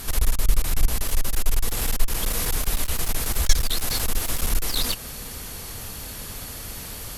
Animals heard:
Eurasian Skylark, Hawaii Amakihi